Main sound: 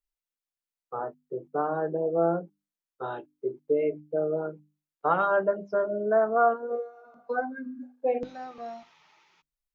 sigh